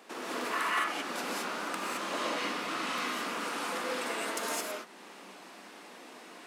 20211013 PlGerhard Traffic Nature Humans Quiet
Urban Ambience Recording at Pl. Robert Gerhard, by Centre Civic Bon Pastor, Barcelona, October 2021. Using a Zoom H-1 Recorder.